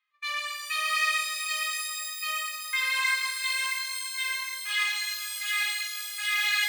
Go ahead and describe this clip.
Orchestral Strings
Electronic violin sound, short stabs, unprocessed, slightly tweaked from a Garageband preset.
strings, electronica, synth